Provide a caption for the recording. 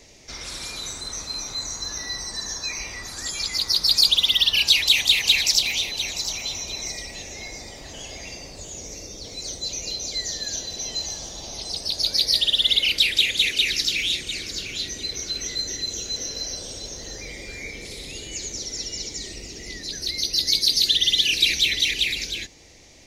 forest sound mixed with audacity